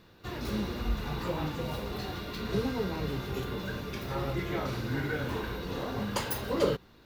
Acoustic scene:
restaurant